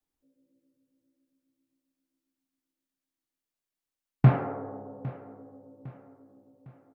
timpano, 64 cm diameter, tuned approximately to C#.
played with a yarn mallet, about halfway between the center and the edge of the drum head.
drum, drums, flickr, hit, percussion, timpani